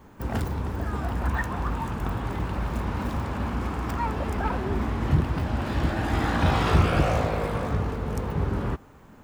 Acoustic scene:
street